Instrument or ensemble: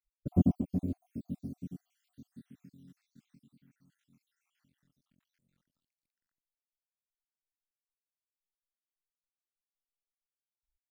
timpani